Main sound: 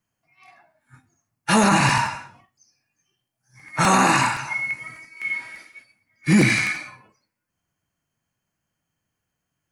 sigh